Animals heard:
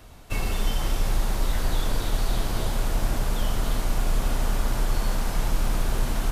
Blue-headed Vireo, Hermit Thrush, Ovenbird